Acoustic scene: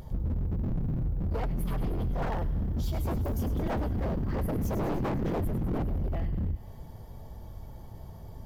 car